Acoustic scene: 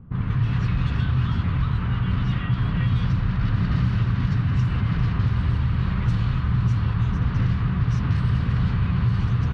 car